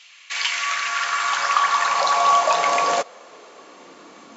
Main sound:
pump